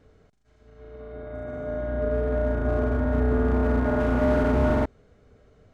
aura metal
I hit my metal space-heater and recorded its resonance, then I reverbed it until it became this weird sound that I don't know how to describe besides it being an aura.